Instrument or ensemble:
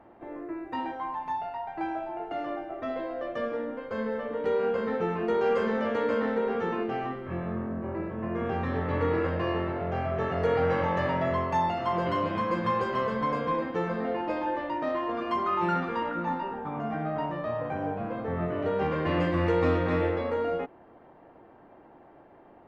solo piano